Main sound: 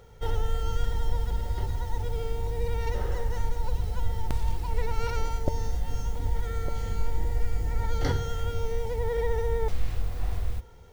mosquito